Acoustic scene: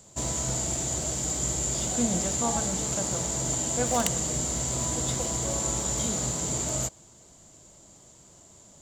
cafe